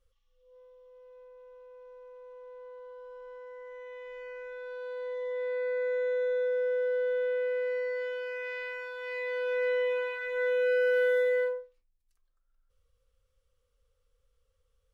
Clarinet - B4 - bad-dynamics-crescendo
Part of the Good-sounds dataset of monophonic instrumental sounds.
instrument::clarinet
note::B
octave::4
midi note::59
good-sounds-id::740
Intentionally played as an example of bad-dynamics-crescendo
clarinet, multisample, B4, neumann-U87, single-note, good-sounds